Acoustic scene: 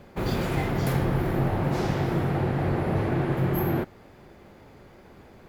elevator